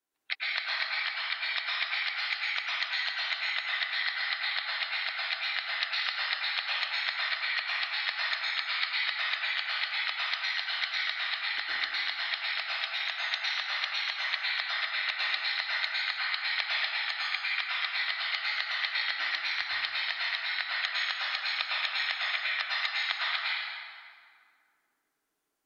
Ticking of mechanical (wind-up) clock, as captured with a simple homemade piezo contact microphone attached to the rear surface. The clock was a cheap folding travel alarm ("Equity" brand, made in China and purchased at a local pharmacy), and the microphone was made from a Radio Shack piezo buzzer.
mechanical, tick, wind-up, clock, contact-microphone, piezo, ticking, contact